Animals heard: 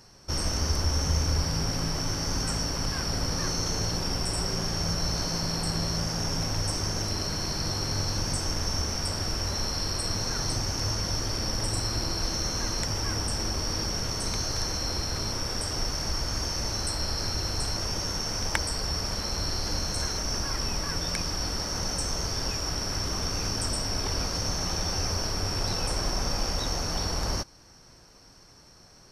Clay-colored Thrush, unidentified bird